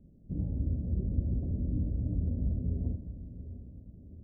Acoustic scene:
restaurant